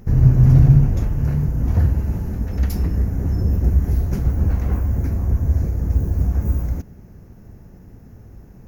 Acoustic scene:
bus